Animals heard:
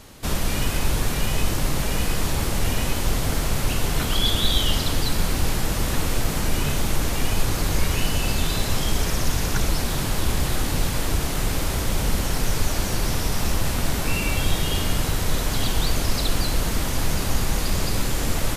Canada Warbler, Nashville Warbler, Northern Parula, Olive-sided Flycatcher, Red-breasted Nuthatch, Swainson's Thrush